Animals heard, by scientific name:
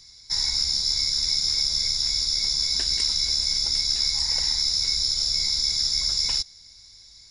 Boana albopunctata